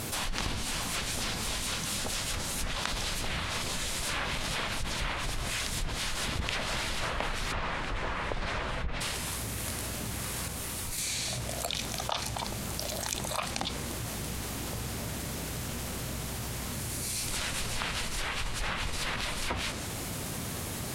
Petting my dog